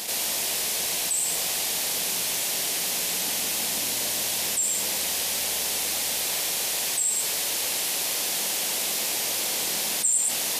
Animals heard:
White-throated Sparrow